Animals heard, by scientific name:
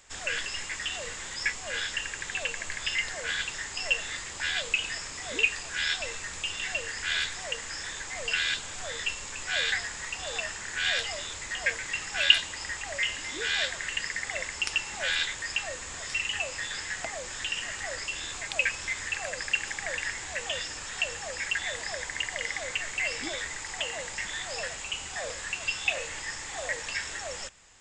Boana bischoffi, Leptodactylus latrans, Physalaemus cuvieri, Scinax perereca, Sphaenorhynchus surdus